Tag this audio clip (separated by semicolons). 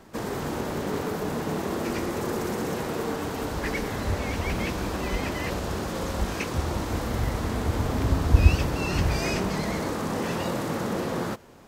Omsk; Russia; athmosphere; noise; park; victory-park